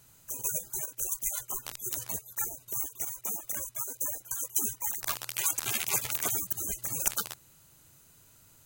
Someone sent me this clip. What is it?
vtech circuit bend040
Produce by overdriving, short circuiting, bending and just messing up a v-tech speak and spell typed unit. Very fun easy to mangle with some really interesting results.
speak-and-spell, digital, noise, circuit-bending, micro, broken-toy, music